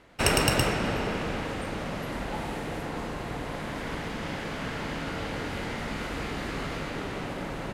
Sound Atmo in Central Station. Frankfurt/Main. Germany